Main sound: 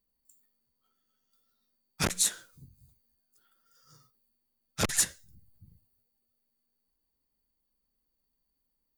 sneeze